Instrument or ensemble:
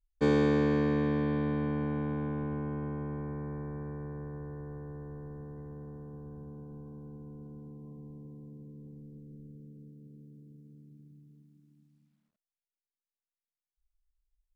harpsichord